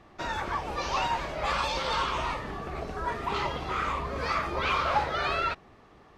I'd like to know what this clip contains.
Children's Playground
playing, screaming, kid, kids, school-yard, playground, child, kindergarten, play, shouting, children